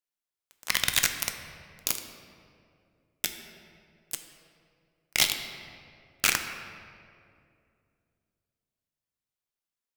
Just a broken celery. Please write in the comments where you used this sound. Thanks!